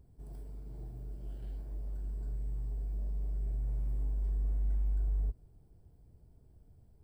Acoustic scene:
elevator